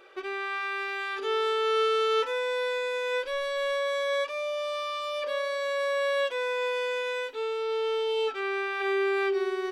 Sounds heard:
bowed string instrument, musical instrument, music